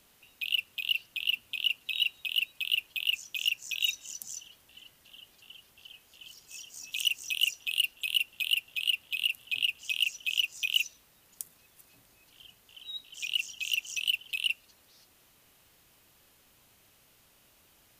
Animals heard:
Pale Prinia, Pygmy Batis, Yellow-breasted Apalis